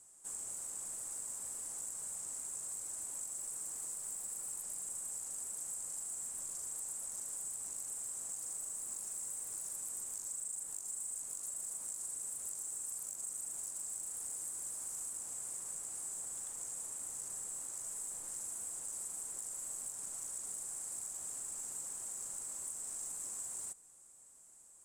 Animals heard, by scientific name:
Saga hellenica